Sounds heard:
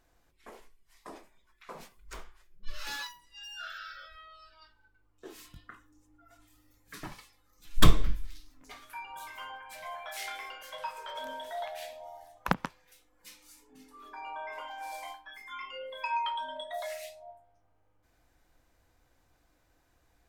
door open close, footsteps, phone ringing